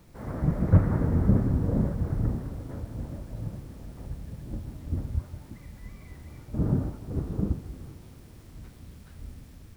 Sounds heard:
thunder, thunderstorm